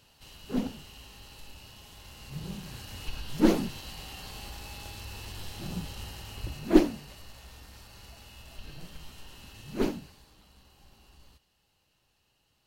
Swooshing noises made by swinging a long wooden dowel. Recorded on a crappy Dell Inspiron 8000 internal mic. Mono, unprocessed.